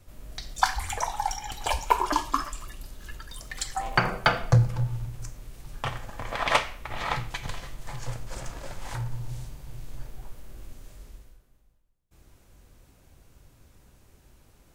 Opening a bottle and serving soda in a glass.
Information about the recording and equipment:
-Location: Home kitchen.
-Type of acoustic environment: Small, diffuse, highly reflective.
-Distance from sound source to microphones: Approx 0.25m.
-Miking technique: ORTF.
-Microphones: 2 M-Audio Pulsar II.
-Microphone preamps/ADC: Echo Audiofire 4 in stand alone mode (SPDIF out).
-Recorder: M-audio Microtrack II (SPDIF in).
Eq: Compensation only for the response of the microphones (compensation of subtle bass roll-off).
No reverb, no compression, no fx.
Domestic-sounds, Field-recording, Head-related-recording